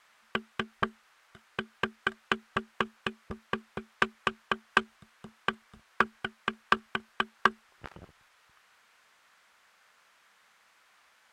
Hitting Microphone
I recorded the sound of me tapping my dynamic microphone.